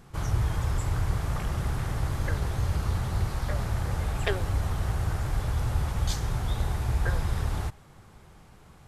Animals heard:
Gray Catbird